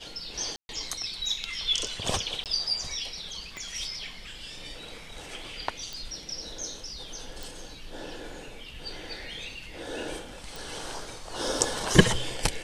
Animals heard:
Apapane, Iiwi, Omao, Warbling White-eye